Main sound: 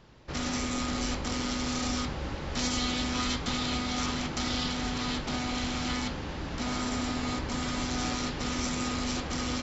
slide rail